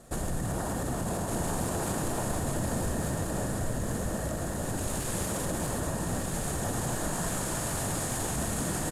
BEACH-WavesOnPebbles
Stereo recording with linear mics of waves on pebble beach.
shore, water, seaside, sea, beach, waves, coast, ocean, wave